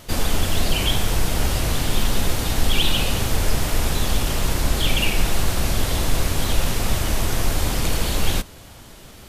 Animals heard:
Red-eyed Vireo, Song Sparrow